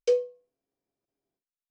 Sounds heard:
cowbell, bell